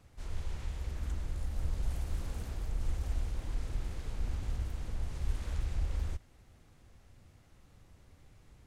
And this was a really windy day at the shore of Loch Tay in Highland Perthshire. I put some small microphones in a Rycote windshield and hung them in a bush to record the waves and the wind with a Sony HiMD MiniDisc Recorder MZ-NH 1 in the PCM mode.